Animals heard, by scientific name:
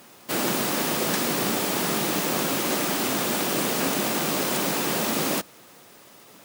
Chorthippus mollis